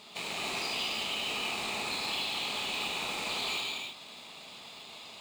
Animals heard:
Blackburnian Warbler, Red-eyed Vireo